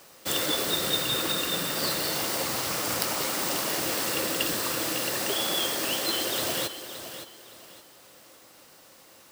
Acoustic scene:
park